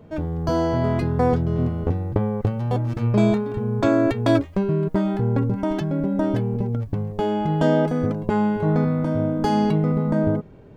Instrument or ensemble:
acoustic guitar